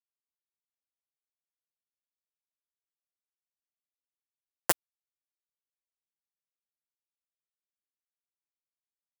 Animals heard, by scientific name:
Poecilimon zwicki